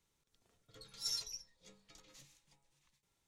an old mailbox being opened. recorded with a sennheiser mkh 8060 on a Zoom F8